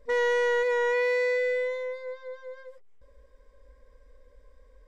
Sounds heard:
wind instrument and woodwind instrument, musical instrument, music